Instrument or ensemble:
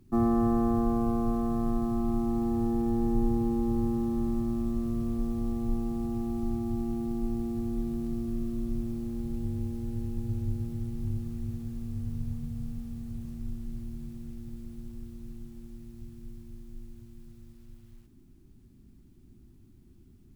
grand piano